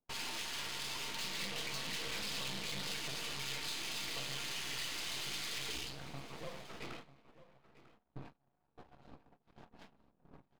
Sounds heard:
running water